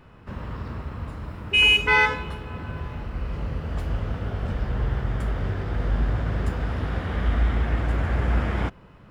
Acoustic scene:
street